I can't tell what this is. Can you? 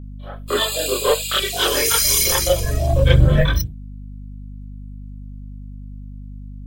radio shudders6x
shudder, radio, sound-effect, grm-tools